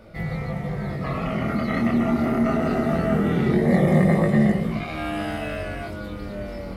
S035 Camels Mono
Camel groans and moans